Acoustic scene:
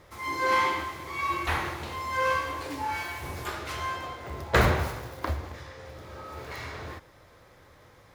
restroom